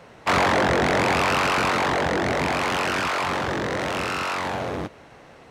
This is a lead synth sound I made for the XS24 on the Nord Modular G2 and Universal Audio UAD emulations of the Neve EQs, LN1176 Limiter, 88RS, Fairchild, and Pultec EQs. Also used the Joe Meek EQ from protools.
darkpsy, fm, g2, goa, lead, modular, nord, psytrance, synth